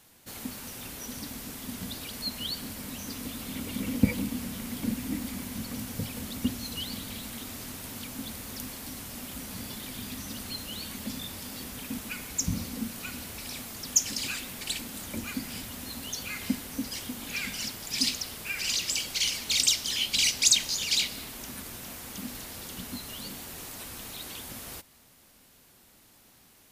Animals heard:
White-browed Sparrow-Weaver